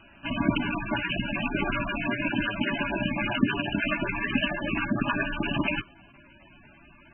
Agua cae en Tanque
Folie de Agua cayendo en un tanque de concreto